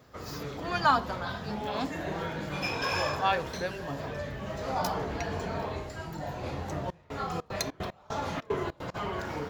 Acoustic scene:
restaurant